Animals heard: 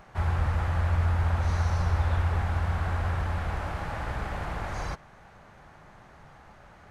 Gray Catbird